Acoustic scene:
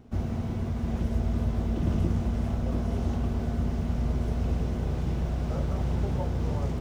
bus